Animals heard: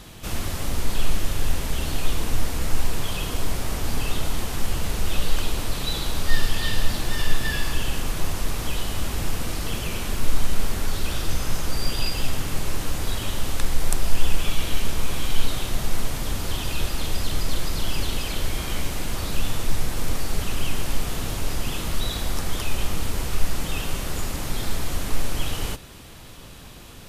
Black-throated Green Warbler, Blue Jay, Ovenbird, Red-eyed Vireo